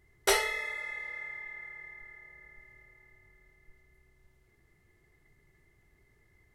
ride bell 1
Individual percussive hits recorded live from my Tama Drum Kit